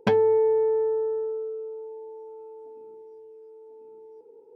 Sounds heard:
acoustic guitar, guitar, plucked string instrument, musical instrument, music